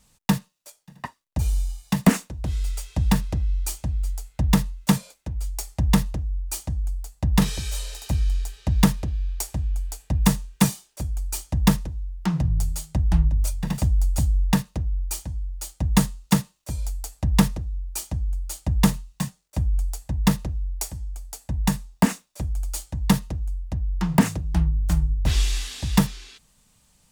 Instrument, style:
drum kit, neworleans